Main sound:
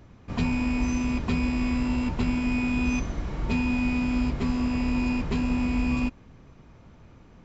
slide rail